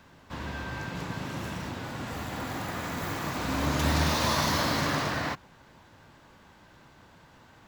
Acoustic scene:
street